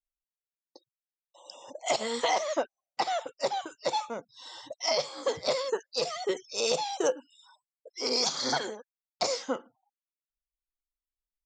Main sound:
cough